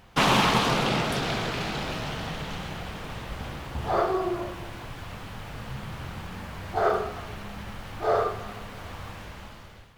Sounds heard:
rain, dog, water, domestic animals and pets, animal